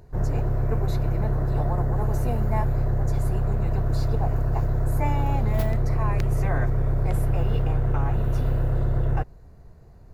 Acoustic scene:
car